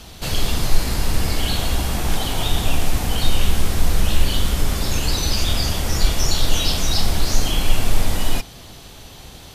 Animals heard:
Chestnut-sided Warbler, Indigo Bunting, Pine Warbler, Red-eyed Vireo, Wood Thrush